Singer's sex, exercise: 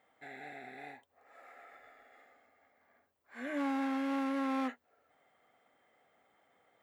male, long tones